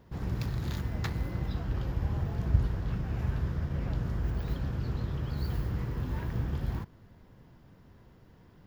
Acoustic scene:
park